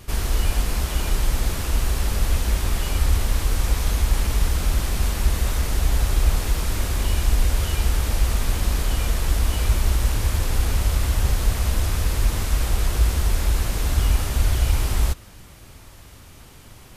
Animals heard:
American Robin